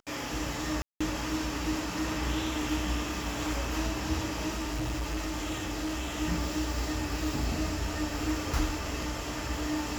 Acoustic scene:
cafe